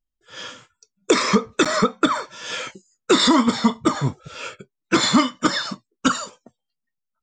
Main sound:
cough